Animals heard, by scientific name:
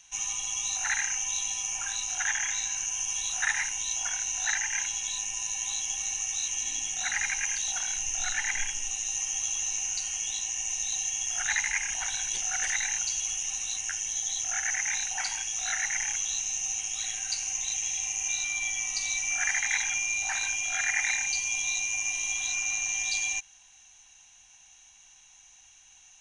Boana raniceps, Dendropsophus nanus, Pithecopus azureus